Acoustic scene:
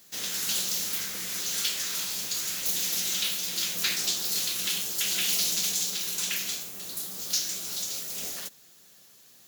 restroom